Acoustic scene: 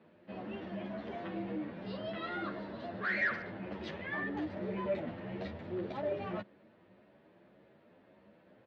park